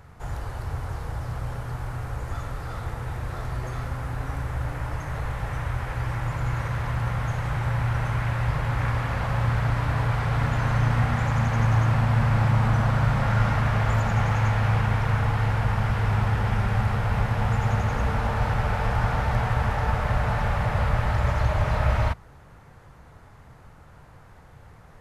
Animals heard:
American Crow, Black-capped Chickadee, Common Yellowthroat, Ovenbird, unidentified bird